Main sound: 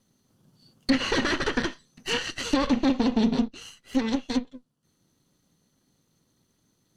laughter